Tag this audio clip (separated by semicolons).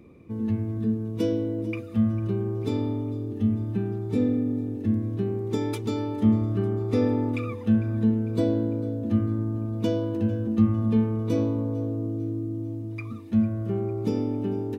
suave; clima; guitar; ambiente; guitarra; atmosfera; melodia; ambient; slow; melody